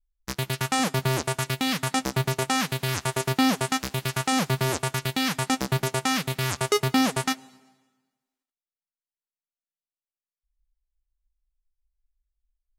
here we go low
hi end synth loop
synth, lead, loop, hard, trance